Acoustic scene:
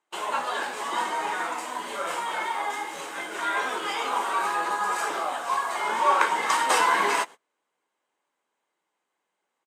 restaurant